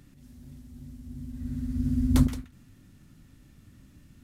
Tape echo feedback, ending abruptly with the sound of a switch. Late 1970s Akai reel-to-reel tape deck.